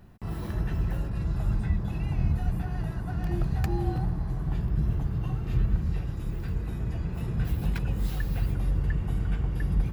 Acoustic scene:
car